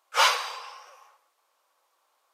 Guy letting out a sharp, nervous breath of air
POOOOOOOOOH. Someone's psyching themselves up to do something they REALLY don't want to do.